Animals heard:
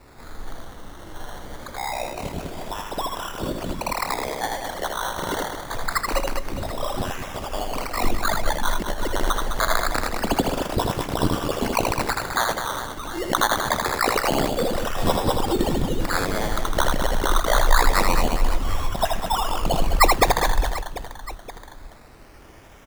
Erckel's Francolin, Eurasian Skylark